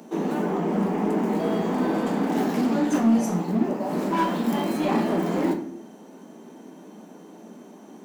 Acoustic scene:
bus